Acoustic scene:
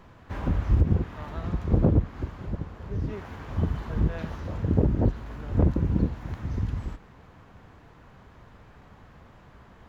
street